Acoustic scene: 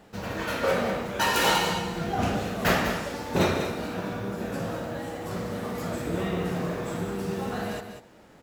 cafe